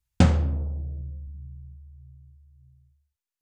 YamahaStageCustomBirch6PlyTomLow14x14
Toms and kicks recorded in stereo from a variety of kits.
acoustic, drums, stereo